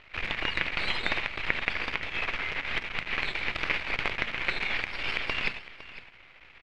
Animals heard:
Hawaii Akepa, Hawaii Creeper